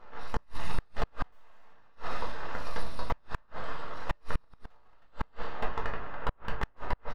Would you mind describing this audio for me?
Recorded with the zoom recording device on New Year's Eve 01.01.2019 in Hessen / Germany. A firework in a small town.
movie, Rockets, film, cannon, suspense, atmosphere, horror, ambient, bangers, guns, soundscape, boom, dramatic, dark, ambience, shot, drone, background, firework, strikes, hollywood, blasts, mood, background-sound, New-Years-Eve, cinematic